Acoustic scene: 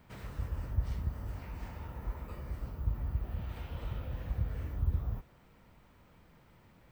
residential area